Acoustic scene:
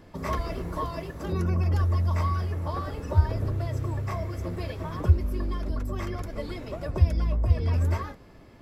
car